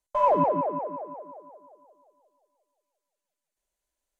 space bloop
An echoing abstract bloop. An attempt at making an "Astroboy"-style effect.
echo, bloop